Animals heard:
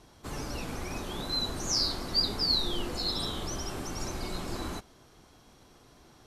Rufous-collared Sparrow